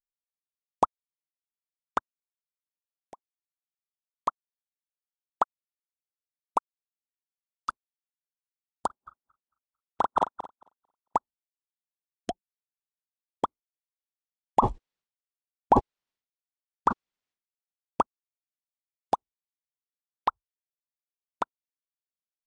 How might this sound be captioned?
Bubbles Pop Mouth Lips Smack
Lips, universal-audio, UA, preamp, Pop, Bubbles, Smack, Mouth, sennheiser, studio-recording, shotgun-mic